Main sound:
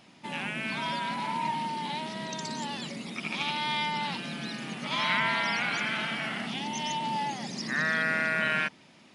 sheep or goat bleat